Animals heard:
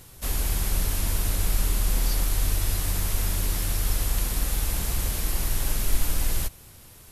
Hawaii Amakihi